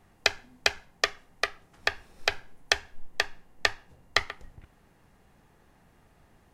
pensil beat on school bench